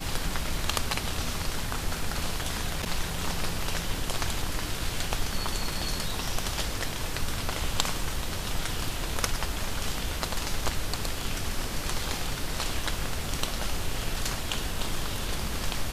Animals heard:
Black-throated Green Warbler